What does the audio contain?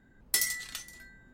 20-Vidrio Rompiendose 2
Crashing glass noise
glass, noise, crash